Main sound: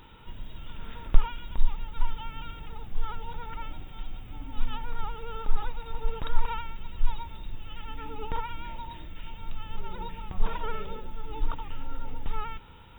mosquito